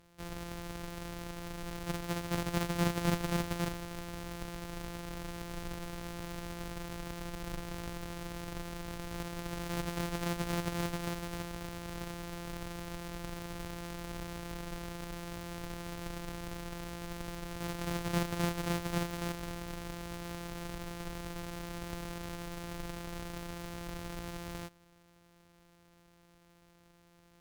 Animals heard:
Hawaii Amakihi, House Finch, Wild Turkey